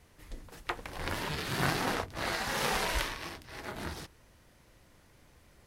Here are the sounds recorded from various objects.
france, lapoterie, mysounds, rennes, rule